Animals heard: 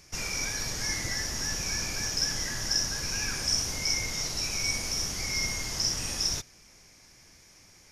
Hauxwell's Thrush, Piratic Flycatcher, Plain-winged Antshrike